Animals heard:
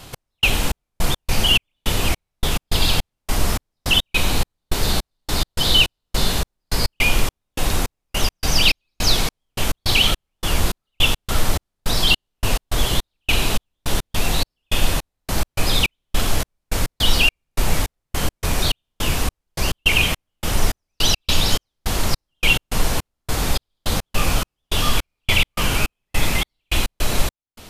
American Crow, Chestnut-sided Warbler, Eastern Wood pewee, Ovenbird, Red-eyed Vireo, Rose-breasted Grosbeak, Scarlet Tanager